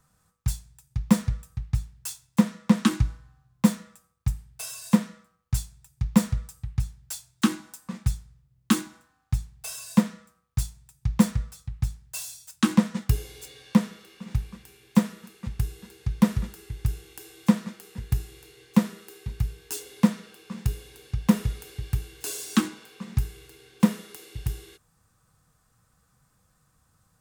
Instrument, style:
drum kit, funk